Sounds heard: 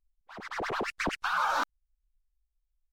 scratching (performance technique), musical instrument, music